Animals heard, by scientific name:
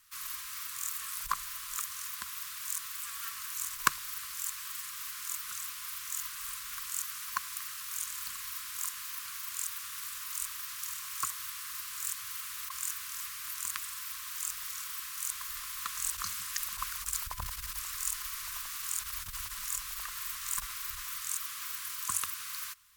Lluciapomaresius stalii